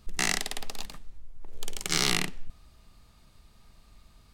A floorboard creaking recorded with an NT5 on to mini disc